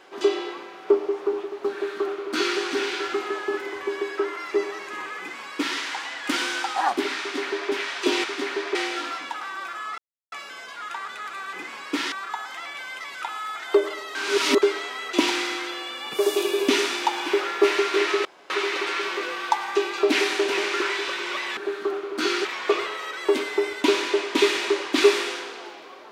Chinese Traditional Ritual 2
Stereo recording of some ritual music using chinese musical instruments. A traditional Chinese ritual had been performed in the public open area of a housing estate. one of the ritual "performers" blew some alcohol onto the fire in the centre and a big fire blast out. The crowd was amazed. Recorded on an iPod Touch 2nd generation using Retro Recorder with Alesis ProTrack
chinese, hong-kong, ritual, traditional